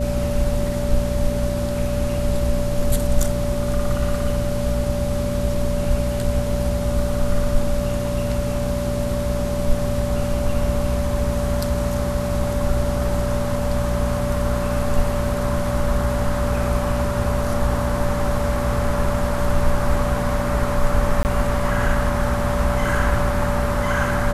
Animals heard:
Red-bellied Woodpecker, unidentified bird